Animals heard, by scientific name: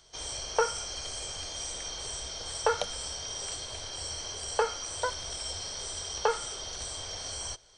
Boana faber